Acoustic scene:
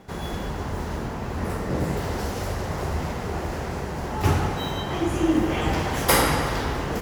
subway station